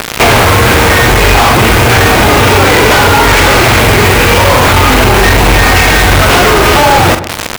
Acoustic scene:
crowded indoor